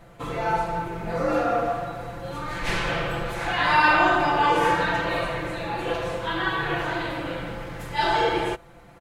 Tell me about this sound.
hall ambience
Ambience of a echoey open space shared between a few small stores
ambience, ambient, building, conversation, crowd, echo, mall, people, room, store, talking, tone